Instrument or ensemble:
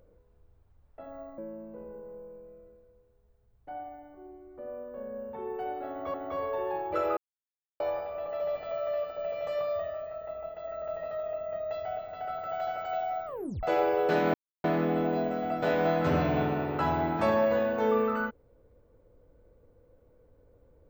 solo piano